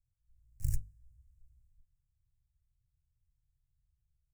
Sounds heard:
camera, mechanisms